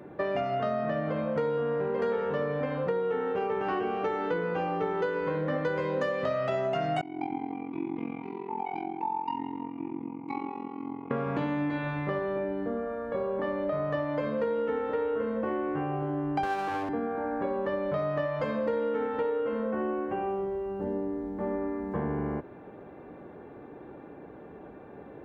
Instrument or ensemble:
solo piano